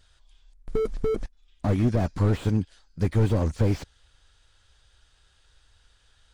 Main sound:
laughter